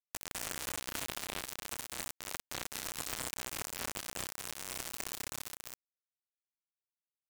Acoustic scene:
street